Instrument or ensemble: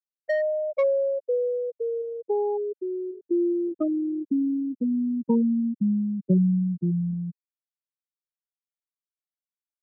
electric guitar